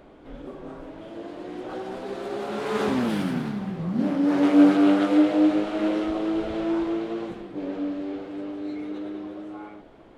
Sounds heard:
accelerating and revving and vroom, engine